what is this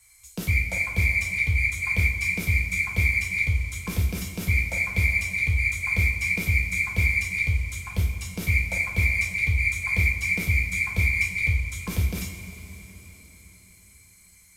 Cop whistle being tweeted at a Disco (with and without music)
In dance clubs remembered people would tweet this rhythm against disco music and clap. Built this in soundtrack pro with a whistle sample so electronic sounding and tempo not perfect (haven't learned how to nudge precisely) but fine for scratch. I put it against dance beat loop for first half then drop music out for second half.